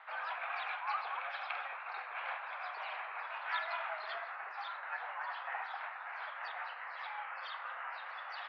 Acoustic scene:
park